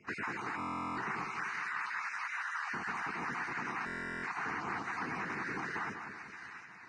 sudden heavy shower falling on concrete floor